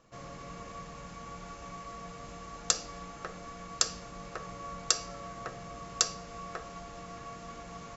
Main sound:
valve